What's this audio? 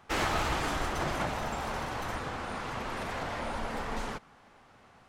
City Street Traffic 04
Afternoon rush hour traffic on a four lane city road recorded from a roof balcony.
Rode M3 > Marantz PMD661.